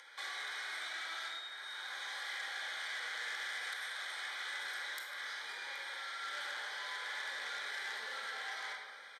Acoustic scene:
subway station